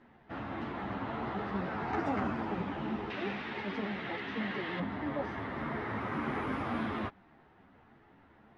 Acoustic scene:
street